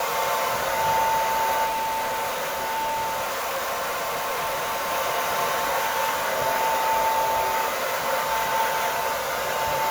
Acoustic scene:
restroom